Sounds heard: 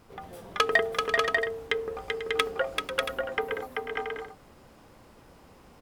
wind chime, wood, chime, bell